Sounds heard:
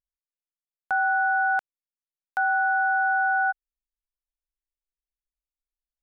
telephone, alarm